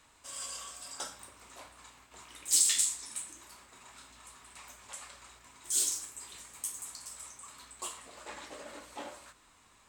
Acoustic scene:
restroom